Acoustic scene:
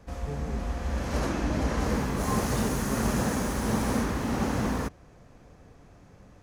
subway